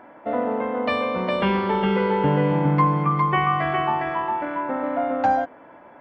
another piano snippet like a day dream
piano, melody